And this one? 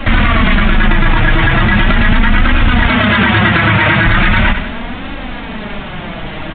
A boat with a machine is coming to spread net for fishing. Stereo recording. A Sony Handycam HDR-SR12 has been used. The sound is unprocessed and was recorder in Greece, somewhere in Peloponnese.
boat, boat-with-machine, fishing